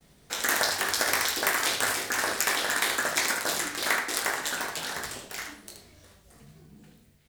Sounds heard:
applause, human group actions